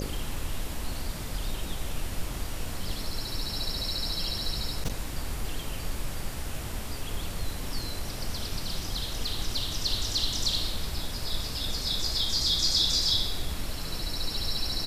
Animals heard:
Black-throated Blue Warbler, Eastern Wood pewee, Ovenbird, Pine Warbler, Red-eyed Vireo